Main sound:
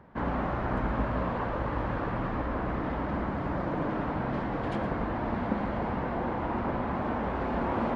motorcycle